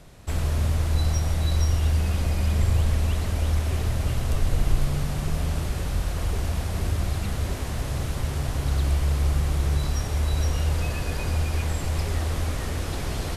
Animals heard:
Black-capped Chickadee, Song Sparrow